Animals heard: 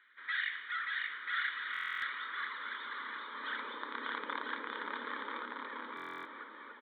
Crimson-fronted Parakeet